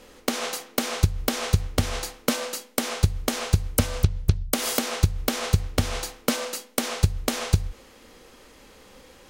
Raw Power 006
Produced for music as main beat.
drum, industrial, loops, raw, rock